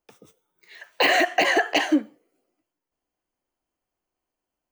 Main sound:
cough